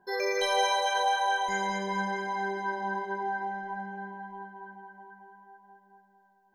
Mission Successful
positive, awesome, success, win, successful